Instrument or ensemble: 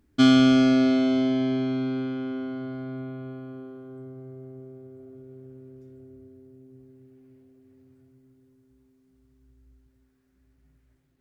harpsichord